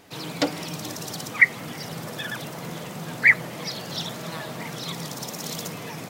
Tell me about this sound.
20060425.dehesa.ambiance
ambiance in an open, savannah-like oak woodland (Spanish Dehesa) during spring. Lots of insects and birds (stork, kite, beeaters, etc), and of course an airplane. Recorded near Dehesa de Abajo, Puebla del Río, Sevilla. Sennheiser ME62 > iRiver H120 / ambiente de una dehesa en primavera.